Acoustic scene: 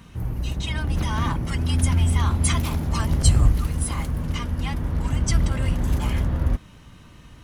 car